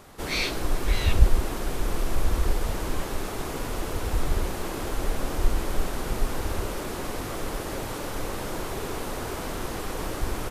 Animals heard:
Steller's Jay